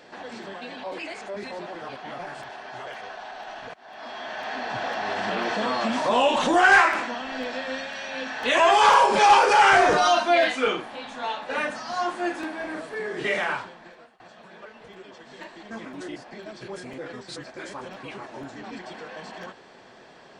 Game On TV 1-2
Three rowdy American football fans (Two men, 1 woman) watch a Steelers game in a medium sized living room. Camera microphone, Stereo.
Sports, TV, Viewers, Football, Cursing, Cheering